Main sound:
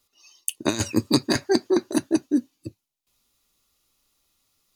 laughter